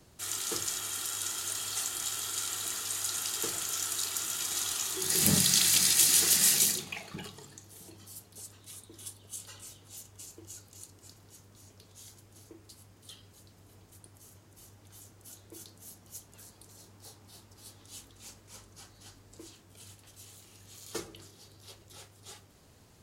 Shave with foam and blades
Recording: Tascam DR-1